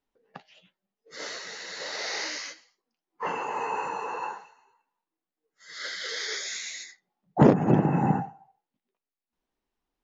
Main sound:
sigh